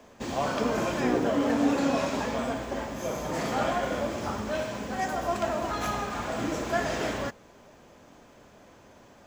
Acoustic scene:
restaurant